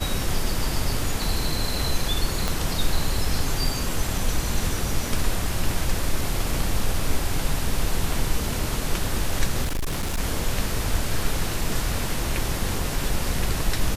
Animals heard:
Winter Wren